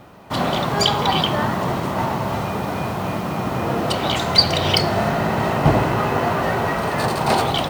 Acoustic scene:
residential area